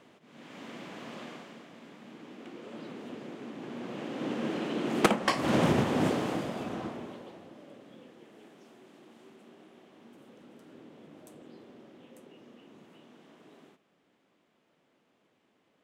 20160416 wind.gust.door.02
Gusty wind knocks at door. Warning: birds singing outside can also be heard. Audiotechnica BP4025, Shure FP24 preamp, PCM-M10 recorder. Recorded near La Macera (Valencia de Alcantara, Caceres, Spain)